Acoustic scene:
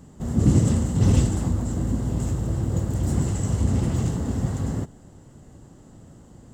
bus